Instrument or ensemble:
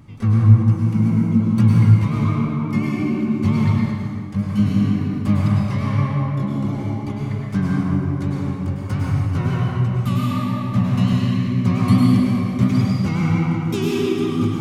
acoustic guitar